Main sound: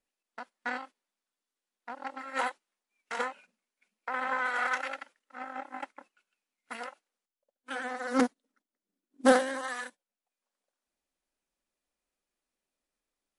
insect buzz